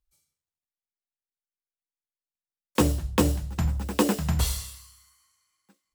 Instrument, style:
drum kit, hiphop